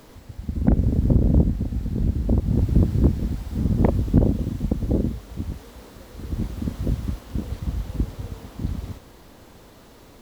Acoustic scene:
park